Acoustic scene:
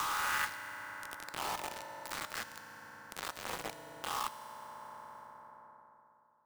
kitchen